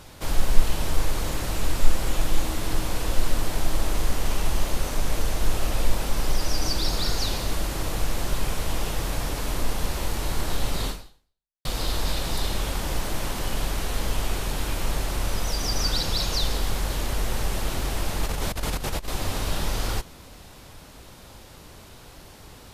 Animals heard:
Black-and-white Warbler, Chestnut-sided Warbler, Ovenbird